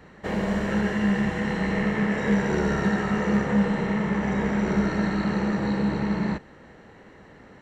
Ohm of Creation
The Om Mantra, also sometimes spelled Ohm or Aum is considered the sound that created the universe in Hindu and Buddhist mythologies.
sound, ohm, spiritual, mantra, cymatics, guttural, egg, creation, meditation, chant, om, universe, wave, alpha, beginning, buddhism, tibetan